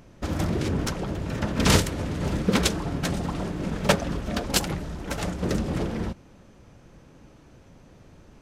Oskar Eisbrecher
sound of a little boat breaking ice
recorded with sennheiser mkh 416 stereo and tascam hdp1
harbour, ship, water